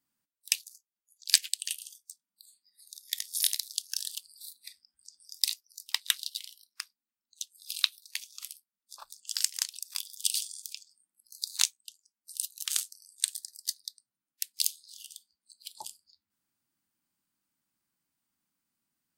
celery crunching
me bending and snapping some celery shoots at my desk. slightly edited to remove background noise
foley, crackle, snap, bone, rip, celery, tear, crack, break, crunch